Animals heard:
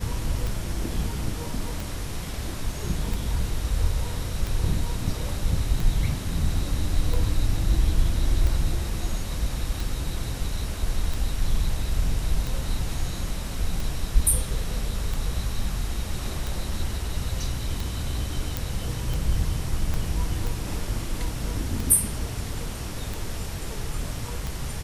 unidentified bird